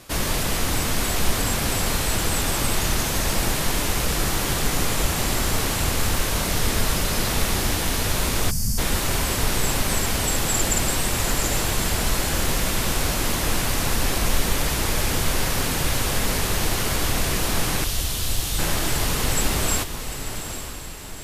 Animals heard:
Golden-crowned Kinglet, Mountain Chickadee, Yellow-rumped Warbler